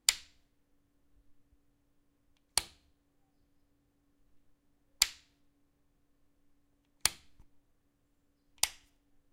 Another recording of lamp-buttons.